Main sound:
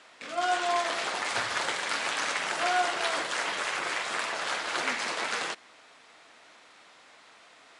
clapping